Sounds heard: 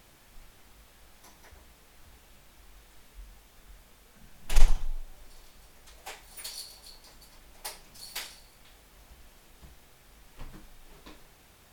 door open close, footsteps, keychain